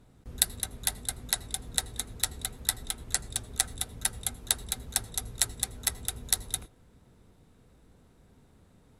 the sound of a ticking timer
timer, suspense, ticking